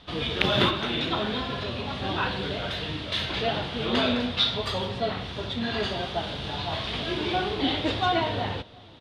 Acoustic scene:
restaurant